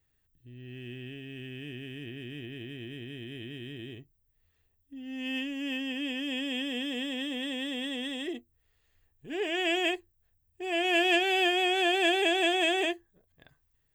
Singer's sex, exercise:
male, long tones